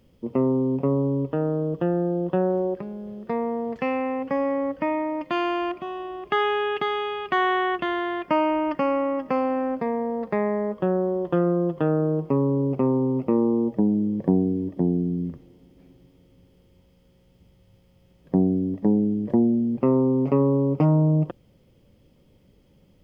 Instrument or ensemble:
electric guitar